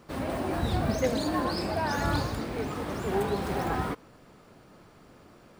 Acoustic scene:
residential area